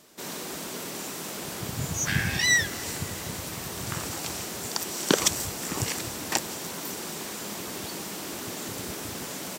Kökar Oppsjön bird
Bird of prey circling around Oppsjön lake on the island of Kökar in Åland, Finland. Recorded from a hiking trail with an iPhone 4S internal mic.
bird, bird-of-prey, Finland, land